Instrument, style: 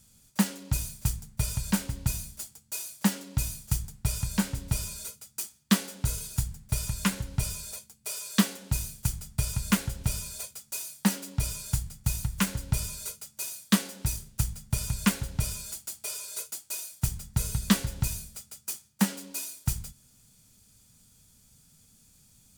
drum kit, hiphop